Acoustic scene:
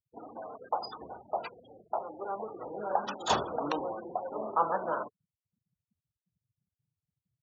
crowded indoor